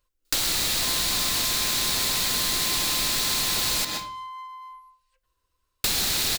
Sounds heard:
wind instrument and woodwind instrument, musical instrument, music